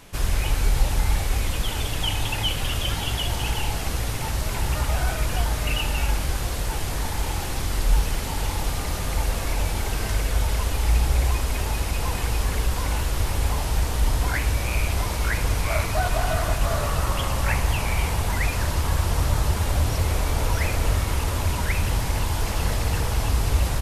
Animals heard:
Common Bulbul, Slate-colored Boubou